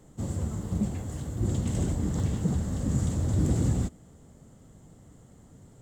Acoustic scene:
bus